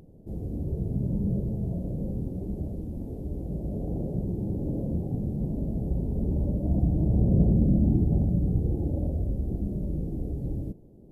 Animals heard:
Gray-crowned Rosy-Finch